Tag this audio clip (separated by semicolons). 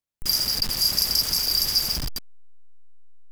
bell; ring; ringing